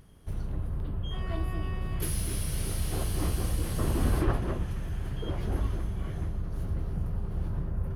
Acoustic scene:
bus